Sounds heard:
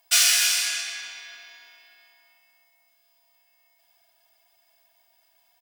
hi-hat, cymbal, percussion, musical instrument, music